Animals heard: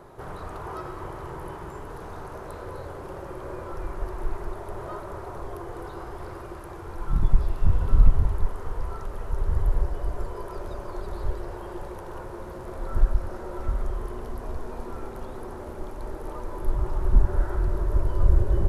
Canada Goose, Red-winged Blackbird, Song Sparrow, Tufted Titmouse